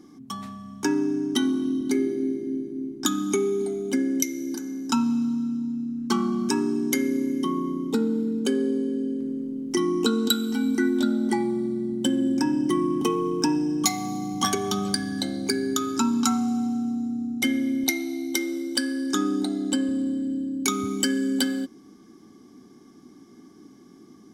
kalimba pensive
Kalimba original from Rocktopus (79881) - lovely simple pensive feel. I took the original and intercut it to make a more continual feel.
pensive, kalimba